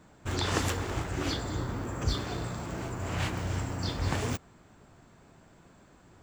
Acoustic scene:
residential area